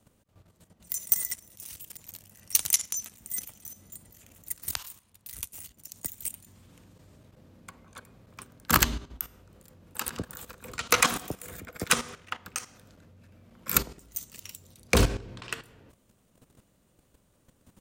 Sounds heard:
door open close, keychain